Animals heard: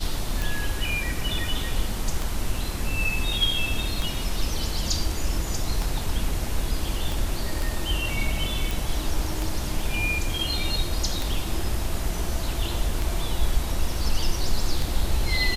Chestnut-sided Warbler, Hermit Thrush, Ovenbird, Red-eyed Vireo